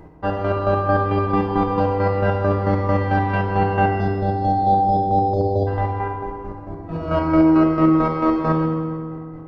Beware! The heavenly horns are sounding! All those hear should have fear!
Created using a European Police Siren sound clip from the Mixcraft 5 library. Created on 9/10/16 Mixcraft 5 was also used to slow the sounds and alter the pitch and reverb.
heavenly, horns, apocalypse